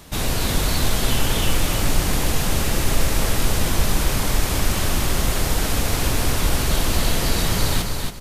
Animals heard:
Ovenbird, Veery